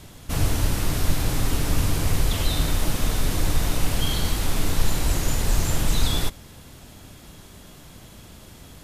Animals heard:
Blackburnian Warbler, Red-eyed Vireo